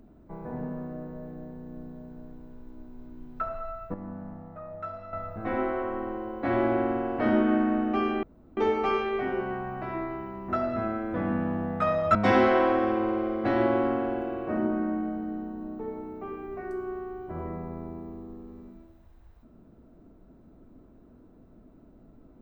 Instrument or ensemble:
solo piano